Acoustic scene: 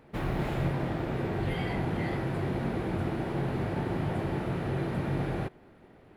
elevator